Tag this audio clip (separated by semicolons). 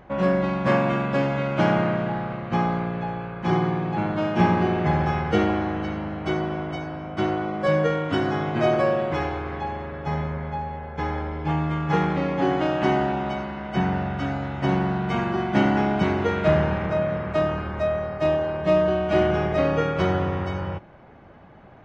F; heroic; improvised; movie; pentatonic; song; tension; theme